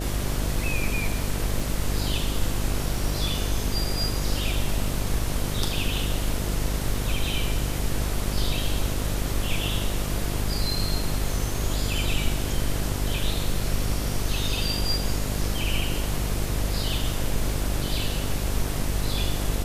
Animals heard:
Black-throated Green Warbler, Red-eyed Vireo, Unknown